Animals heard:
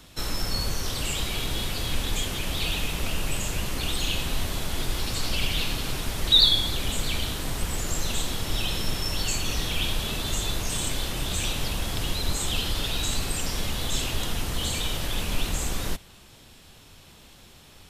Black-capped Chickadee, Black-throated Green Warbler, Blue-headed Vireo, Eastern Wood pewee, Red-eyed Vireo, Unknown Mammal